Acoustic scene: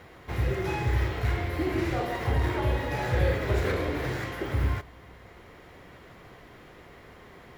crowded indoor